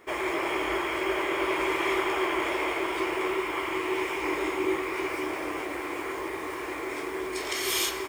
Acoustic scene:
car